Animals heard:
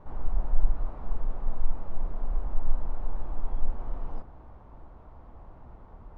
Black-capped Chickadee, Yellow-rumped Warbler